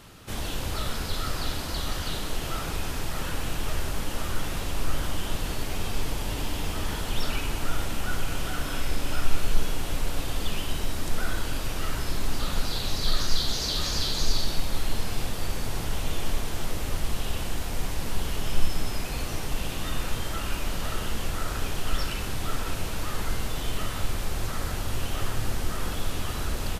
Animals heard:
American Crow, Black-throated Green Warbler, Ovenbird, Red-eyed Vireo, Winter Wren